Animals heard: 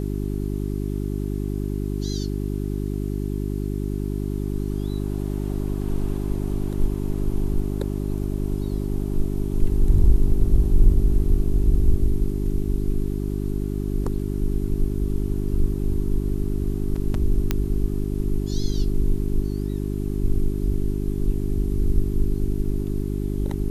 Hawaii Amakihi